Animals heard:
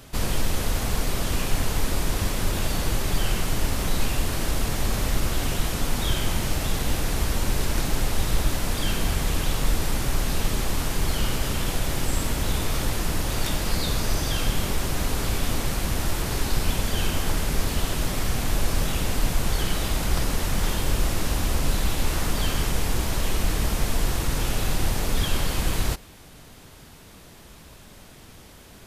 Black-capped Chickadee, Black-throated Blue Warbler, Northern Flicker, Red-eyed Vireo